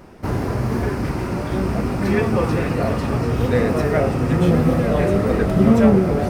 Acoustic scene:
subway